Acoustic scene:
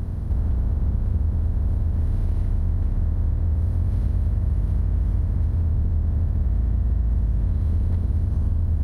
car